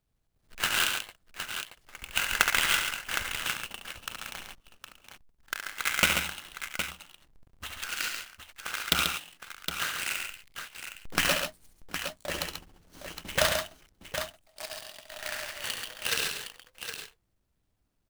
So my doctor prescribed me an awesome bottle of penicillin. I recorded myself picking it up, shaking it, and dropping a single pill. Extract what you wish from it.